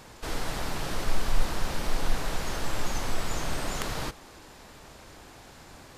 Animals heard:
Blackburnian Warbler